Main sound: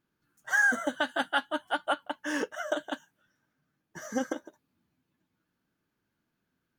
laughter